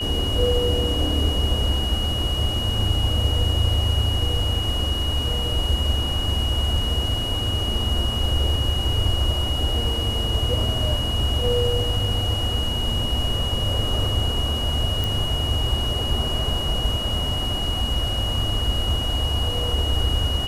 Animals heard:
Mourning Dove